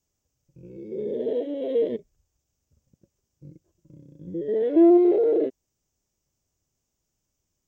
Some monster or ape voice.